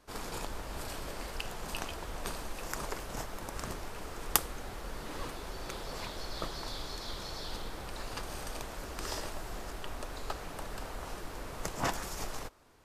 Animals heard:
Ovenbird